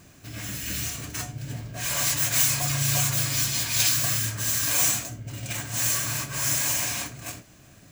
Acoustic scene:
kitchen